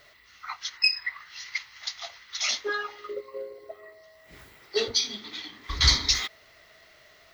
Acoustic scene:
elevator